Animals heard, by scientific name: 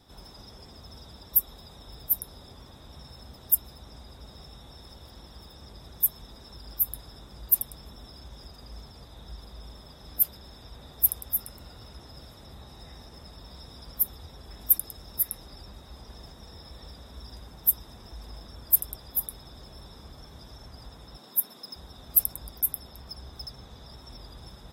Caedicia simplex